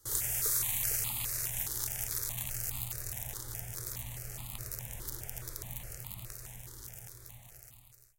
White Noise Intro
Some sounds I picked up from my new katana sleeves using a Sony ux560f recorder.
UX560F, intro, katana, sleeves, ICD, white-noise, cards, sony